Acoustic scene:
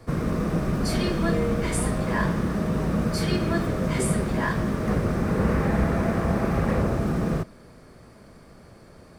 subway